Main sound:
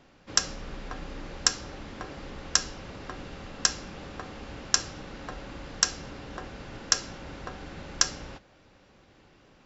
valve